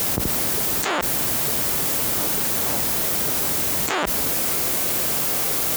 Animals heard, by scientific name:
Poecilimon luschani